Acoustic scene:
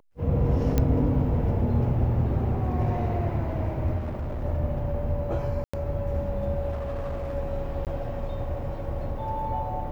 bus